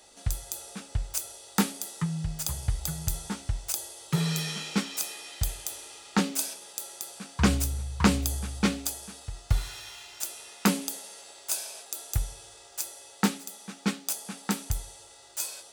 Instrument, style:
drum kit, jazz